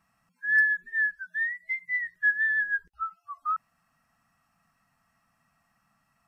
random whistle I WAS gonna use, but I used a different one.